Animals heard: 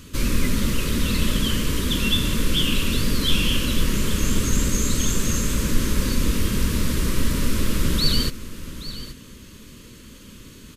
Black-and-white Warbler, Eastern Wood pewee, Red-eyed Vireo, Rose-breasted Grosbeak, Scarlet Tanager